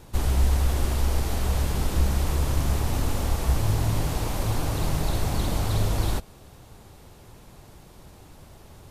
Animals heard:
Ovenbird